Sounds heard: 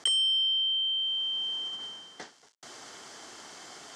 marimba and xylophone, mallet percussion, percussion, musical instrument, music